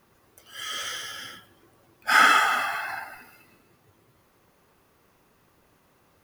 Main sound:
sigh